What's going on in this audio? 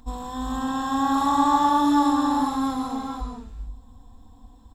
old navy glory
glory, navy, old